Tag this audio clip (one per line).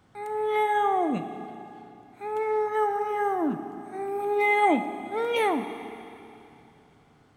cat
animal